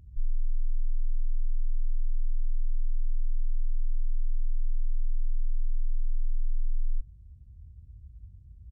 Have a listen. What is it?
20Hz sine wave
Pack of sound test signals that was
generated with Audacity
sound, signal, Test